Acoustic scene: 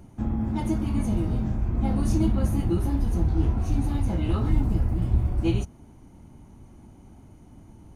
bus